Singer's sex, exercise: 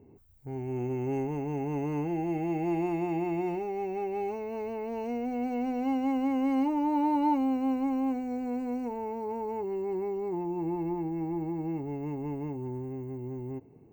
male, scales